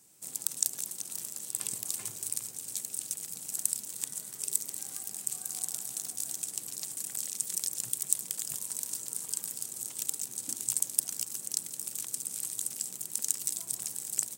snow on leaves
Sound of snow pellets colliding with dry leaves of a tree. Some evening city ambience as well.
Recorded by Sony Xperia C5305.
dry, field-recording, leaf, leaves, snow, weather